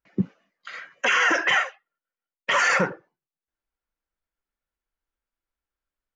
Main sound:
cough